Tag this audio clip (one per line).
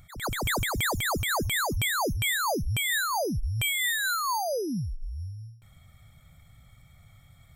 decay
decaying
descending
effect
fading
FX
noise
pitch
pitchshift
soundeffect
synthesizer
VSTi